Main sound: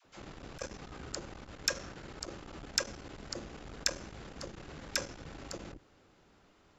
valve